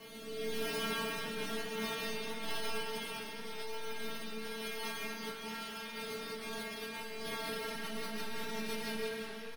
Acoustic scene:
kitchen